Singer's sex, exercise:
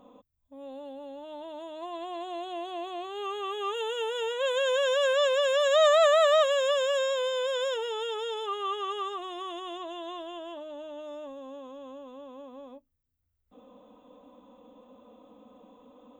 female, scales